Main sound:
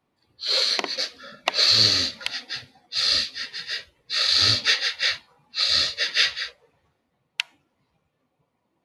sniff